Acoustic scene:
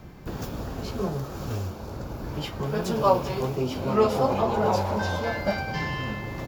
elevator